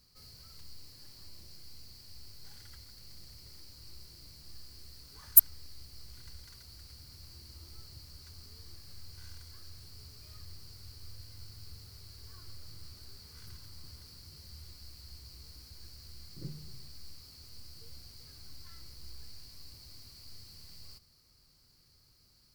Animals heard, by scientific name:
Poecilimon ornatus